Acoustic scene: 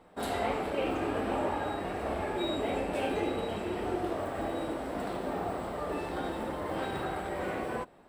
subway station